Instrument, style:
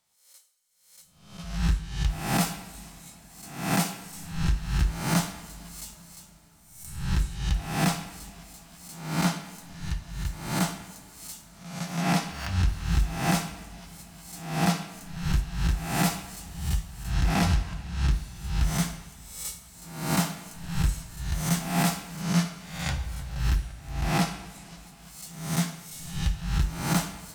drum kit, rock